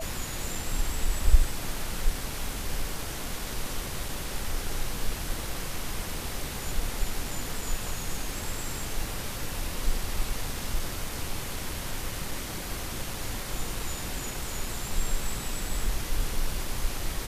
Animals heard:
Golden-crowned Kinglet